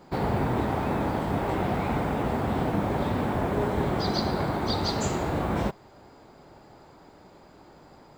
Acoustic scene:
park